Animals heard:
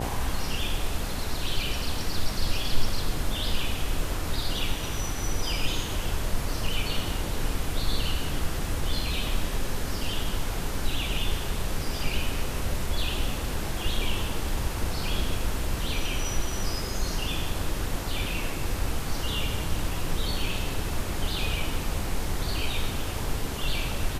Black-throated Green Warbler, Ovenbird, Red-eyed Vireo, Yellow-bellied Sapsucker